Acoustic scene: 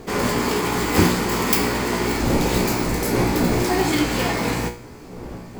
cafe